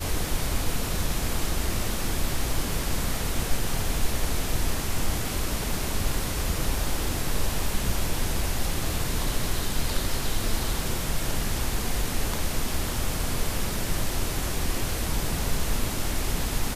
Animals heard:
Ovenbird